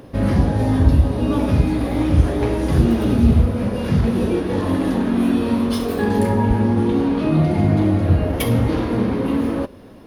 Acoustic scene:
crowded indoor